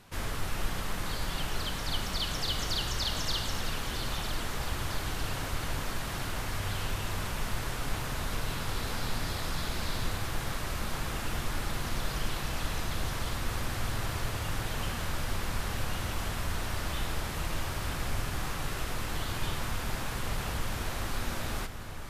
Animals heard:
Ovenbird, Red-eyed Vireo